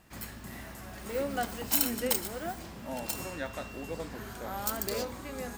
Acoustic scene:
restaurant